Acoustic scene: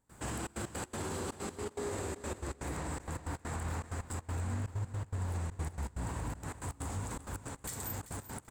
street